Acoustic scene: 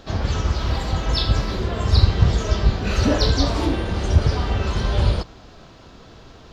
subway station